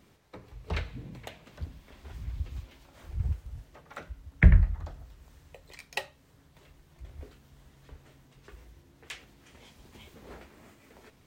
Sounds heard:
door open close, footsteps, light switch